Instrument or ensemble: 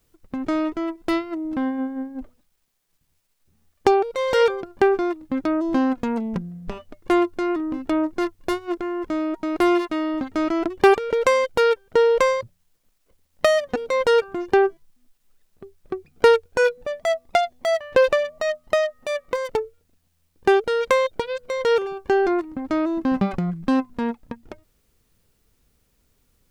acoustic guitar